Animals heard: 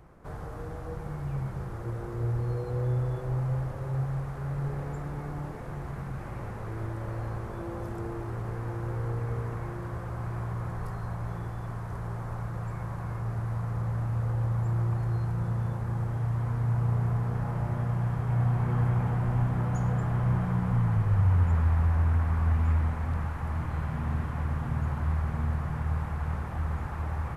Black-capped Chickadee